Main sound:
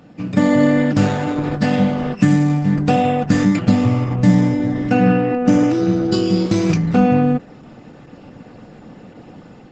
guitar